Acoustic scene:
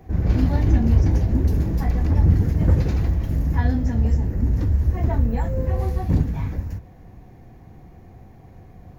bus